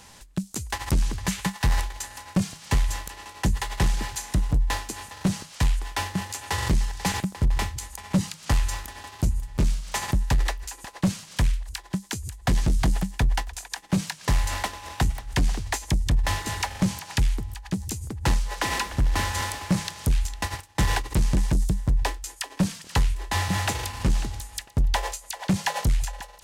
Ambient / Experimental / Chillwave Drum Loop Created with Ableton Live 10
83 BPM
Key of Bm
April 2020
beat, breakbeat, digital, drum, drum-loop, drums, electronic, evolving, glitch, groove, lofi, multisample, noise, percussion, percussive, rhythm, static